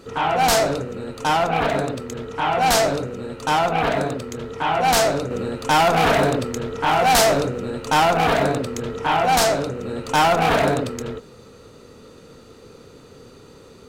hey listen pal, I really don't appreciate you coming here. I truly don't. If you dare cross me, that's fine.
afraid, spectre, impending, imaginair, atmos